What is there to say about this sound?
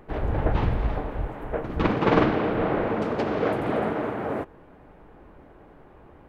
Fireworks In City 2
Sounds of new years fireworks in city
blows, fields, bangs, shots, fierworks, new-year, dield-recordings, blasts